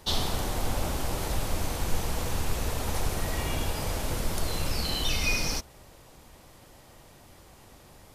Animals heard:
Black-throated Blue Warbler, Wood Thrush